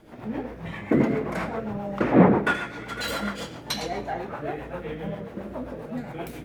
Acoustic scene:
cafe